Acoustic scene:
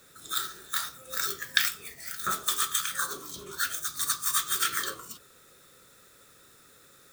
restroom